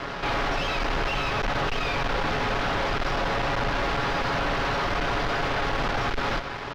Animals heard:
Brown Jay